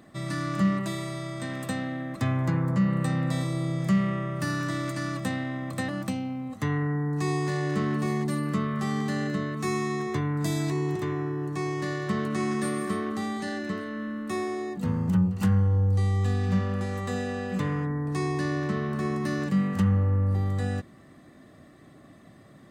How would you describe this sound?
A slow, fingerpicked chord progression on a 6-string guitar. I recorded this using my Zoom H4N recorder and some external, stereo microphones.
The microphones were the Samson C0-2 and I had them mounted on two separate
microphone stands: 1 was pointed at my left hand on the fret board to hopefully get the finger-squeaks, and the other microphone was pointed right above the sound-hole about 3 inches above the opening.
All I ask is that you use my real name, Kevin Boucher, in the credits.
ENjoy
acoustic, calm, mellow, peaceful, serene